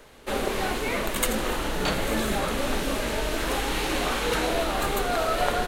lehavre eishalle
Inside a Patinoire (Icehall) in LeHavre, France. People skating and having a good time.